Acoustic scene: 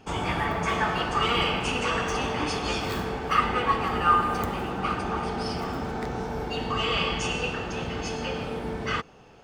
subway station